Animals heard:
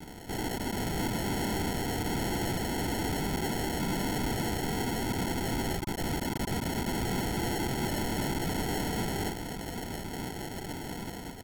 Chestnut-sided Warbler, Ovenbird